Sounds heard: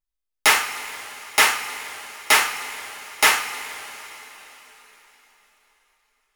clapping, hands